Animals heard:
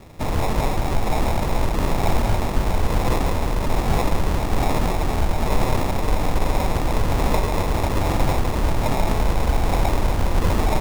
Indigo Bunting, Red-eyed Vireo